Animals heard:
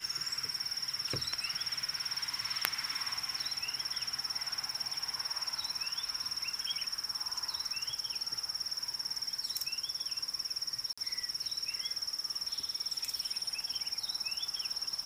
Red-backed Scrub-Robin, White Helmetshrike